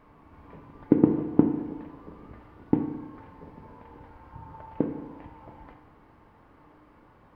A couple recordings spliced together. Some police sirens in the background. Recorded with Zoom H6 in a suburban neighborhood.